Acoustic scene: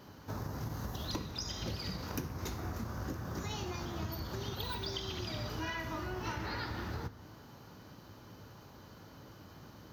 park